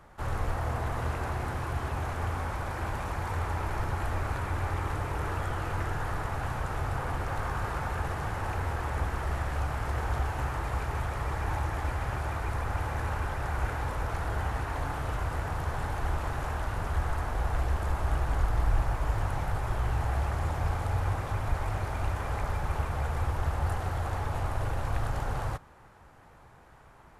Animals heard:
Northern Cardinal